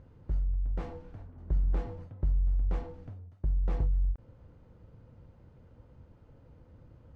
Breaks Fat Hammer Beat 04
big beat, dance, funk, breaks